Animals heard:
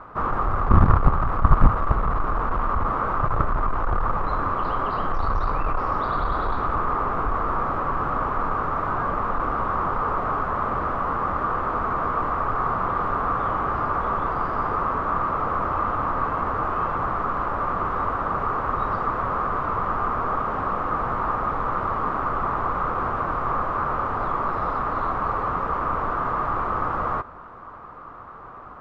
Fox Sparrow, Red-breasted Nuthatch